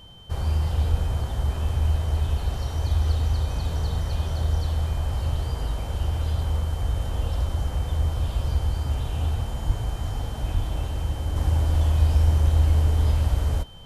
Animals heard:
Ovenbird, Red-eyed Vireo